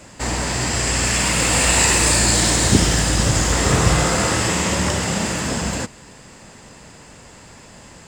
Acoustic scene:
street